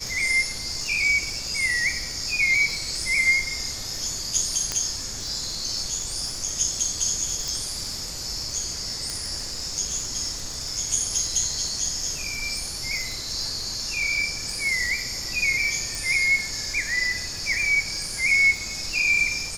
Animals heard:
Elegant Woodcreeper, Hauxwell's Thrush, unidentified bird